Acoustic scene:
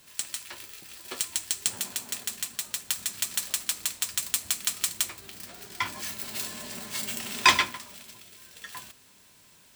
kitchen